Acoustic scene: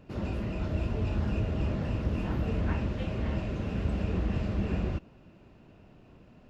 subway